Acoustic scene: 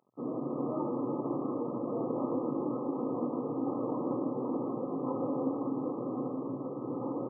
subway